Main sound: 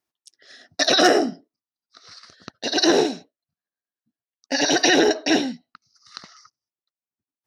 throat clearing